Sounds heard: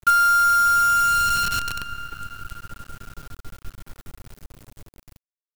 marimba and xylophone, mallet percussion, percussion, musical instrument, music